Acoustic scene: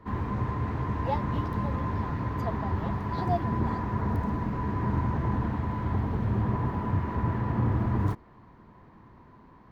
car